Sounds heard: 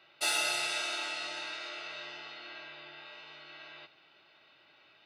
crash cymbal, cymbal, percussion, musical instrument, music